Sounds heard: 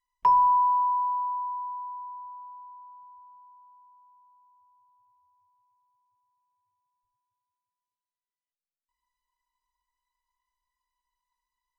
keyboard (musical), musical instrument, music